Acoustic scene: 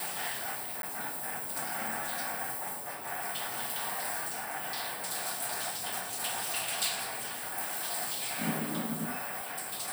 restroom